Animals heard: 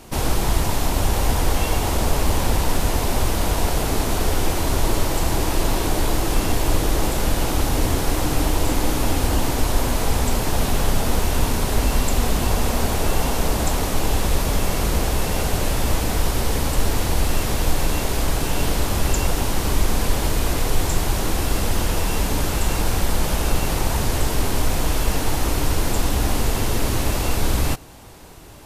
Red-breasted Nuthatch